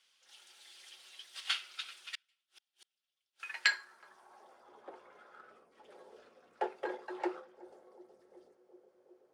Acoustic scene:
kitchen